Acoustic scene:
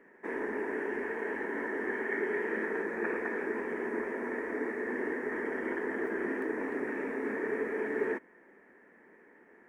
street